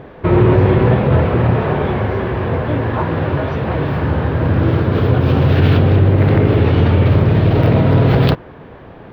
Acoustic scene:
bus